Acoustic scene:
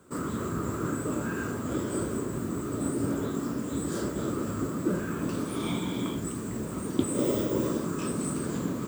park